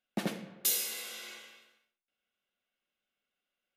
A comedy rimshot, used for the punchline of a joke... or maybe for sarcasm. Processed from multiple recordings, strung together with reverb.